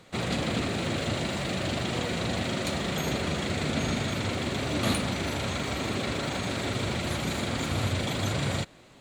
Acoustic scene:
street